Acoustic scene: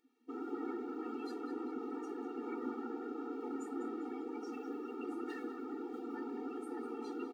subway